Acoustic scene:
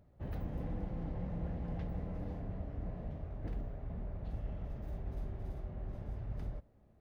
bus